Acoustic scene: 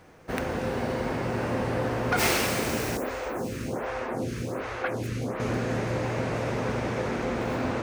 subway station